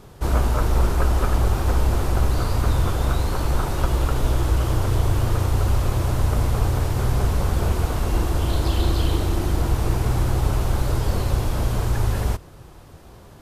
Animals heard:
Eastern Wood pewee, Mourning Warbler